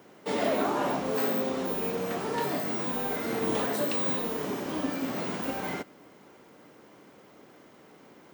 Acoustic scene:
cafe